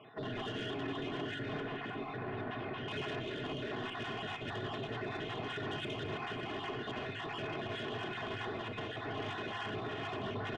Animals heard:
Red-eyed Vireo